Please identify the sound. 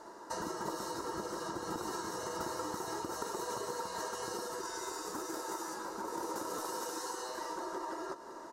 Sounds For Earthquakes - Shaking Hi-Hats
I'm shaking my hi-hat stand, the cymbals make noise. Recorded with Edirol R-1 & Sennheiser ME66.
collapse, collapsing, earth, earthquake, falling, hi-hat, hi-hats, iron, metal, metallic, motion, movement, moving, new-beat, noise, quake, rattle, rattling, rumble, rumbling, shake, shaked, shaking, shudder, stirred, stuff, stutter, suspense, waggle, zildjian